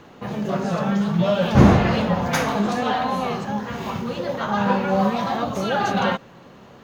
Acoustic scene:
crowded indoor